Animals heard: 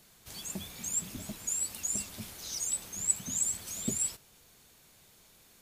Red-cheeked Cordonbleu